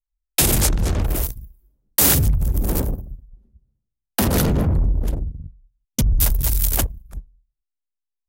Fire Magic Impact
ignite, rpg, flame, wizard, burning, impact, fire, magic, gameaudio, mage